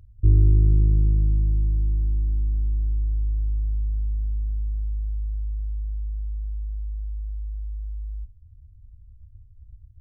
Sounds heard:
bass guitar, guitar, plucked string instrument, musical instrument, music